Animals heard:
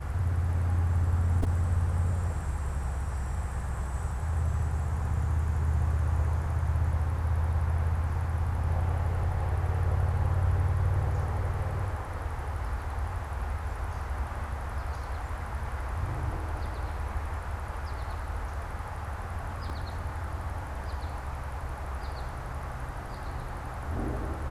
American Goldfinch